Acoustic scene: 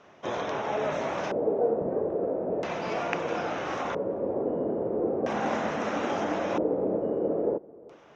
crowded indoor